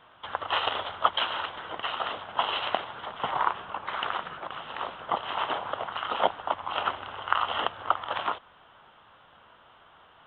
hiking gravel and dried leaves
Footstep sound on gravel road with dried leaves.